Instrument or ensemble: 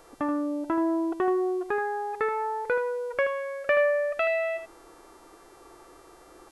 electric guitar